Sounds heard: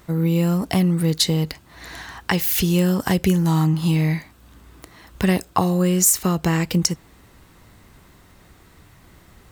female speech and woman speaking, speech, human voice